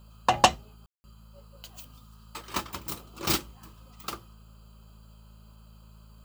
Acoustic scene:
kitchen